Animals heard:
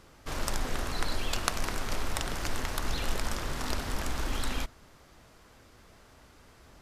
Red-eyed Vireo